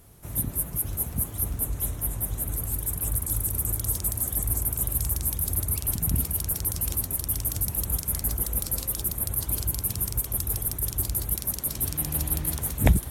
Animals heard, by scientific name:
Clinopsalta autumna